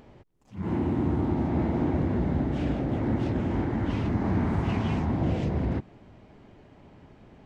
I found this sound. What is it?
Cyborg Swarm
A crowd of cyborg communicating at the same time. It might be overwhelming.